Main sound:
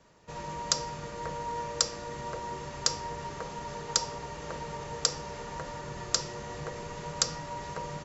valve